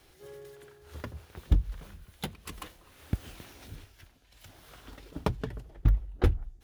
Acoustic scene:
car